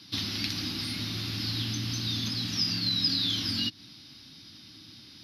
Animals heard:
Golden-faced Tyrannulet, Rufous-collared Sparrow